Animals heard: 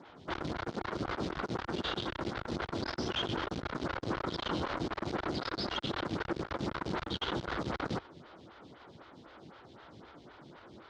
Red-eyed Vireo